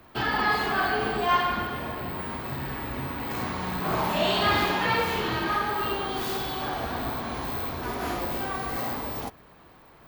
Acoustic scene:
cafe